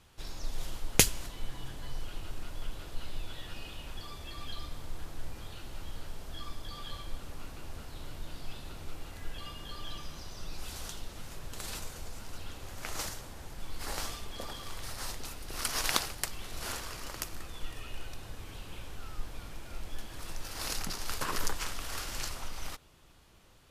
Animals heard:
Chestnut-sided Warbler, Mallard, Red-eyed Vireo, Wood Thrush